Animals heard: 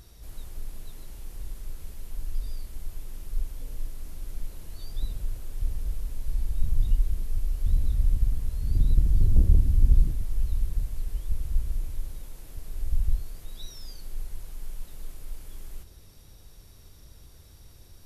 Hawaii Amakihi, House Finch